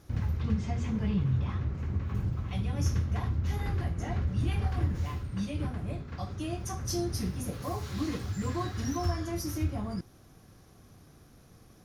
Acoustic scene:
bus